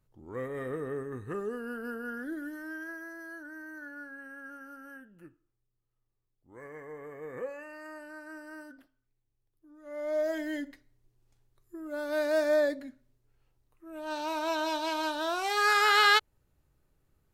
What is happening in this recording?
Deadman laying down some operatic phrases about obscure people from decades ago.
deadman, male, vocal